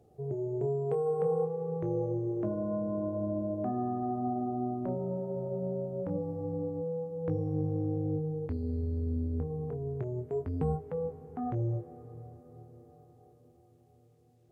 guitar drums piano loops, its a bit fast for a dirge...